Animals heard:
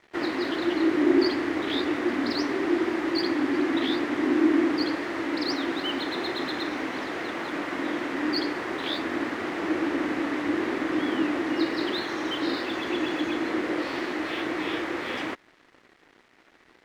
Dusky Flycatcher, Fox Sparrow, Green-tailed Towhee, Steller's Jay